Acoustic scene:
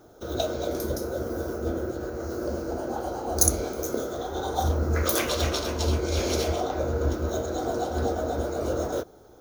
restroom